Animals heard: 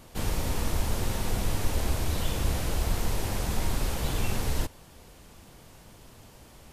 Red-eyed Vireo